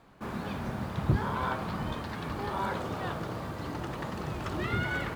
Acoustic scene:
residential area